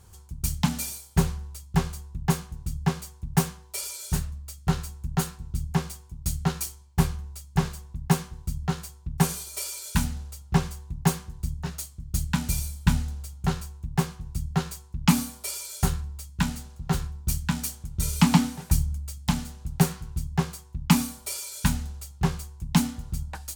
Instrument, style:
drum kit, neworleans